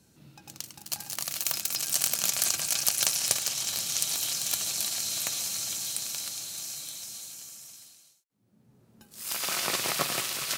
Sizzle / Acid Burn
A compliation of mono recordings of a pipette of water being squirted onto a hot frying pan.
Various intensities.
Recorded for use as flesh-burning sound in short film.
Rode NTG2 > FEL 3.5 - DX Stereo preamp > Edirol R-09
hiss, acid, hot, burn, scorch, fizz, water, bubbling